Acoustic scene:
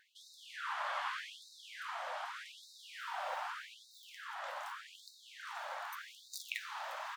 residential area